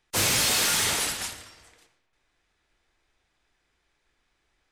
Shattering Chandelier
A sound I created layering different glass breaking sounds together. Done to simulate the sound of a crystal chandelier crashing to the ground. Designed for a production of the show "Clue" in 2020.